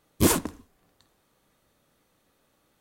0015 MZipper Processed
Recordings of the Alexander Wang luxury handbag called the Rocco. ZIpper processed
Alexander-Wang, Handbag, Hardware, Leather